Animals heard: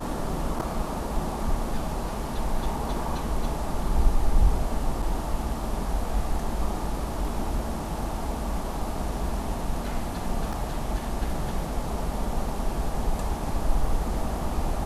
Red-bellied Woodpecker